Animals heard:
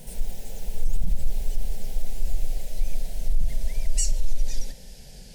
Chinese Hwamei, Hawaii Amakihi